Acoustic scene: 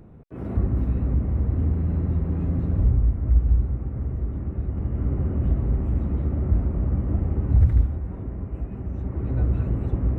car